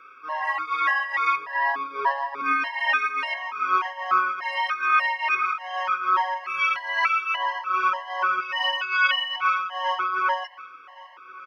newageisz tadeusz maszewski
Piece of sound production made by my student Tadeusz Maszewski. He paricipates in Ethnological Workshops. Anthropology of sound that I conduct in the Department of Ethnology and Cultural Ethnology at AMU in Poznań.